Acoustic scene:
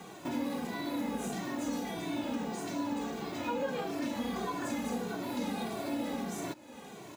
cafe